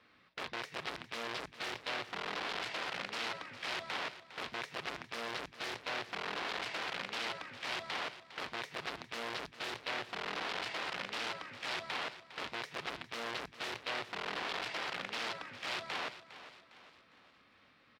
call and response xtra bass
Same as Call and Response only with extra bass, Duh!